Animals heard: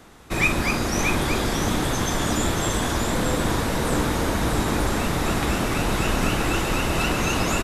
Roadside Hawk, Steely-vented Hummingbird